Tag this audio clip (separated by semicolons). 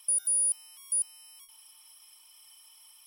computer; sound; blip